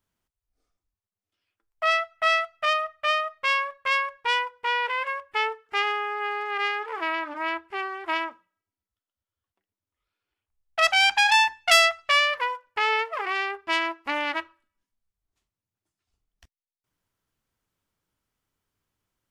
Jazzy trumpet lick over chords E and B, just me mucking around using a B-1 condenser at home. No effects have been added after recording.
i can i do play samples in 'to order' and take great pleasure in hearing what other people do with these samples...
lick, jazzy, trumpet